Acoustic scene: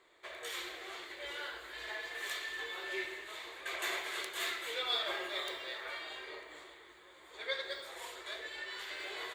crowded indoor